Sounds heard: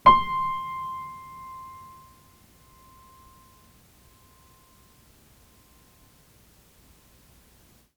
piano, keyboard (musical), musical instrument, music